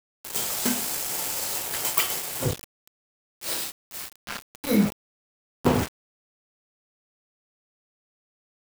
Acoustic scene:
restroom